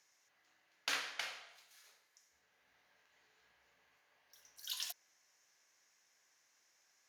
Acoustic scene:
restroom